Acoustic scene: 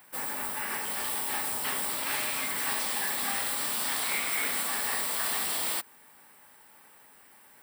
restroom